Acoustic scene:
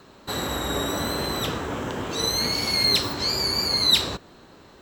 park